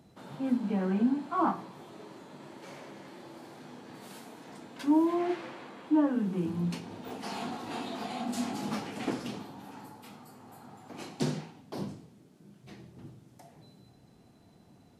This Lift Is Going Up, Doors Closing.
Recorded on iPhone 6 Plus.